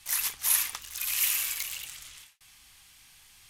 perc-rain-shacker-short
Short rain-shacker sounds, recorded at audio technica 2035. The sound was little bit postprocessed.
percussion, percs